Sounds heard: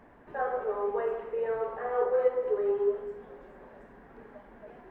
speech, human voice